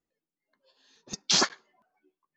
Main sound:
sneeze